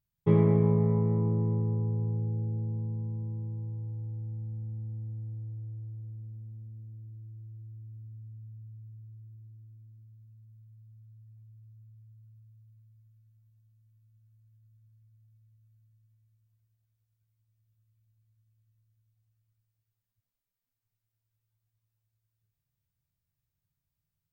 A7th up
Standard open A Major 7th chord. The same as A Major except the G (3rd) string which has the 1st fret held. Up strum. If any of these samples have any errors or faults, please tell me.
7th, acoustic, chords, clean, guitar, nylon-guitar, open-chords